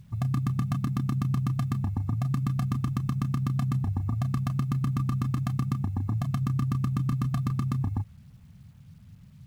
Muster Loop 3
120bpm. Created with Reason 7